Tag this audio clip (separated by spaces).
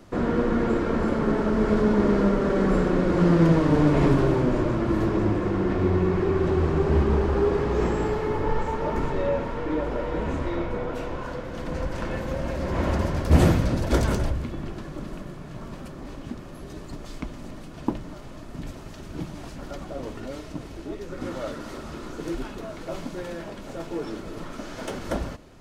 Locomotive Metro Moscow Subway train Transport Transportation Travel underground